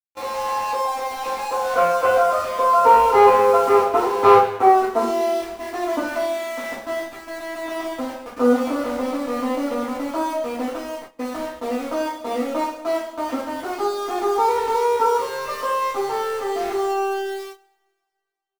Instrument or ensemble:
acoustic guitar